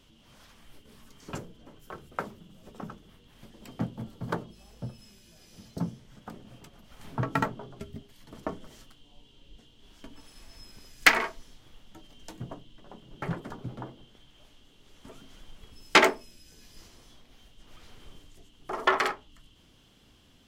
While selecting beams of wood in a timber shop the sound of wood beams stumbling against each other was recorded with a zoom H2 recorder.